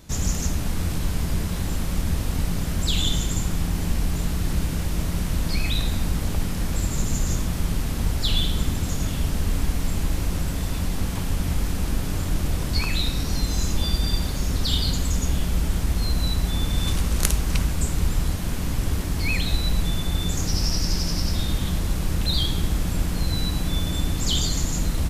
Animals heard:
Black-capped Chickadee, Black-throated Green Warbler, Blue-headed Vireo